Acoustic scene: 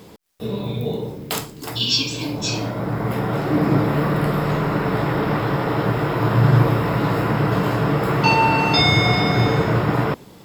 elevator